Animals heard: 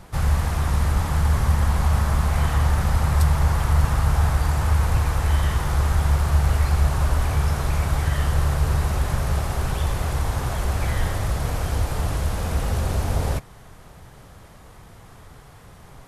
Veery